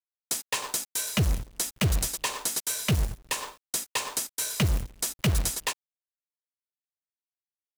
Loop A01a - Drums
A drum loop at 70 bpm with kick, snare, and three hats. Kick and snare made in FL Studio 11, sequenced in FL Studio 11.